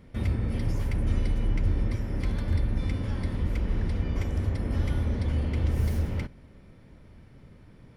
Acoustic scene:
car